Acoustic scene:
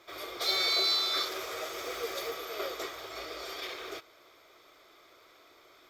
bus